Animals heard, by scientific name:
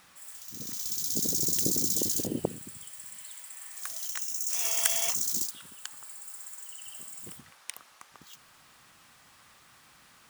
Chorthippus biguttulus